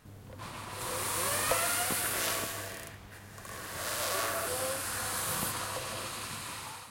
door hinge
Recording of the hinge of a door opening and closing at an underground corridor at UPF Communication Campus in Barcelona.